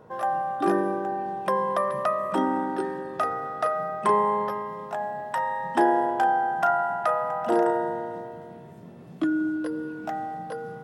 Tokyo - Music Box
Reasonably close up recording of a music box in a shopping mall. Way less room noise in the second half. Recorded in May 2008 using a Zoom H4. Unprocessed apart from a low frequency cut.
box, field-recording, h4, japan, music, tokyo, zoom